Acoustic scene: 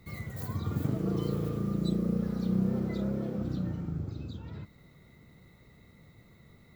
residential area